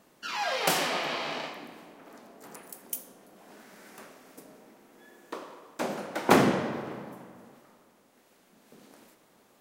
Squeaky door opens to a reverberant doorway hall, then closing and a few footsteps. Soundman OKM mics into Sony PCM M10